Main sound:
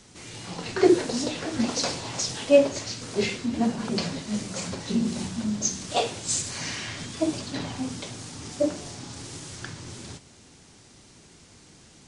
laughter